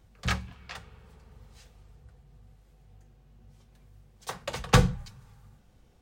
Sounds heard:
door open close